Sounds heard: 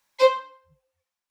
bowed string instrument, musical instrument, music